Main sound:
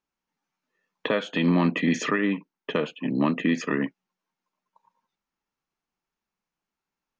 cough